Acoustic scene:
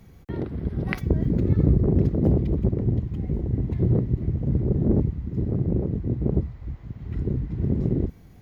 residential area